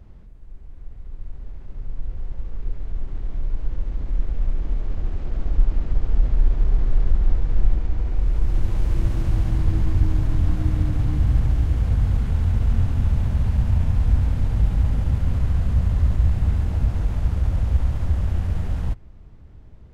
Custom ambiance sound. Made in Audacity.
aftermath, ambiance, blow, cloudy, eerie, ghost, rainy, shuttle, somber, space, suspence, town, whispy, wind